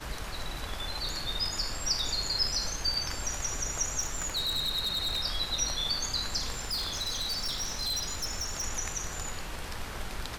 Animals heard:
Winter Wren